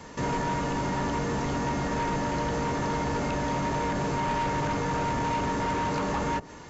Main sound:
pump